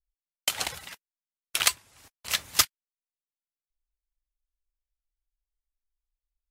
mp7 reload sound
reload sound of the mp7 smg
mp7, reload, rifle